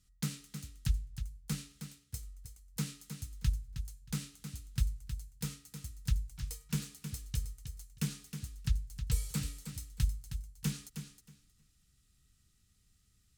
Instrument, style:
drum kit, rock